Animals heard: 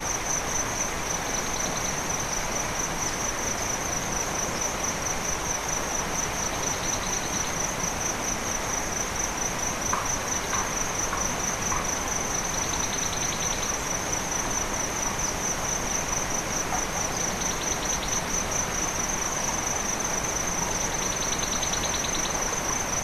African Bare-eyed Thrush